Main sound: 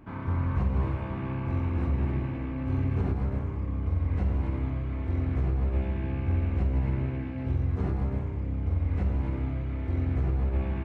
violin